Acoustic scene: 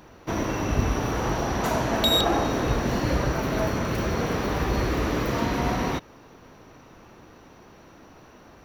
subway station